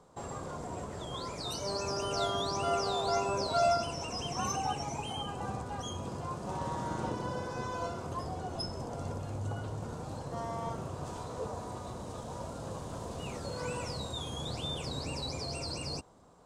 LS 33498 PH Street
Street ambience before new year in Philippines.
I made this recording during the afternoon of December 31st of 2016, in a street of Calapan city (Oriental Mindoro, Philippines).
You can hear heavy traffic, many people talking, walking, and using horns.
Recorded with an Olympus LS-3 and a Luhd PM-01M mono microphone (Primo em172).
Fade in/out and high pass filter 120Hz -6dB/oct applied in Audacity.
ambience, city, field-recording, horns, new-year, people, Philippines, street, talking, traffic, vehicles, voices